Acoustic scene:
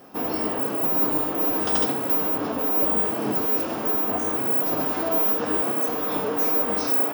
bus